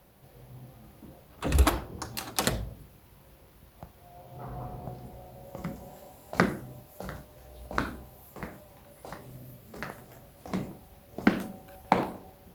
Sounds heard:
door open close, footsteps